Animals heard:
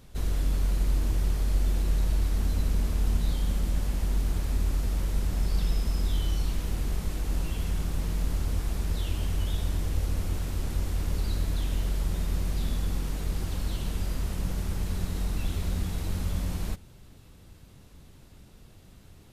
Black-throated Green Warbler, Blue-headed Vireo, Winter Wren